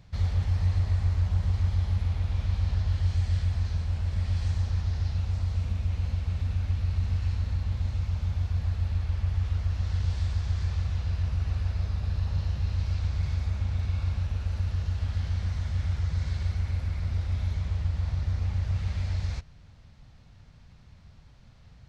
Big boat recording with Tascam DA-P1 and Sennheiser MKH-415T. Recorded on the 2nd of August 2005 in Utrecht.
boat, canal, field-recording, heavy, industrial, river, water